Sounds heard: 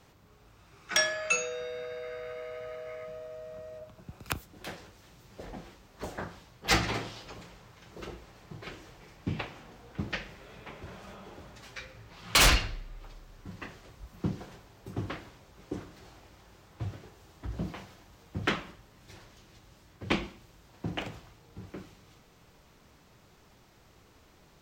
bell ringing, door open close, footsteps